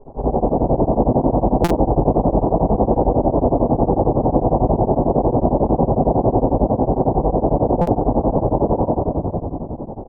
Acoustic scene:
subway